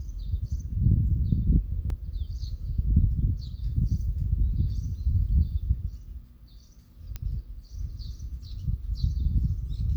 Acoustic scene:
park